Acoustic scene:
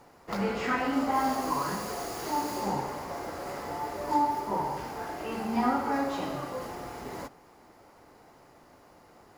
subway station